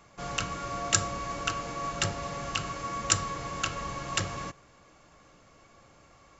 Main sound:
valve